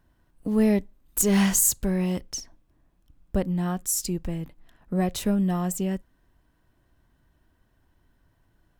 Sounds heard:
female speech and woman speaking, speech, human voice